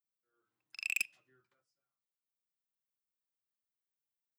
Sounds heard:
frog, wild animals, animal